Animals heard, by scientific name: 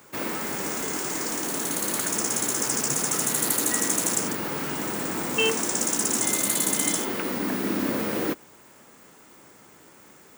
Chorthippus biguttulus